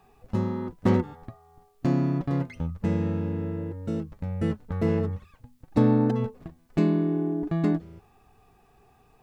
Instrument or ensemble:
acoustic guitar